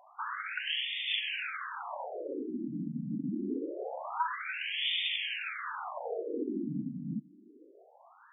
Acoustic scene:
street